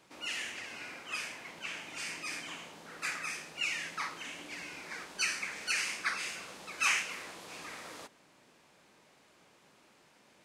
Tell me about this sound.
Birds Outdoors
birds nature field-recording bird birdsong spring forest morning ambient ambience ambiance general-noise atmosphere countryside soundscape background-sound white-noise atmospheric background
Album: Nature Sounds Of Scotland
atmosphere, general-noise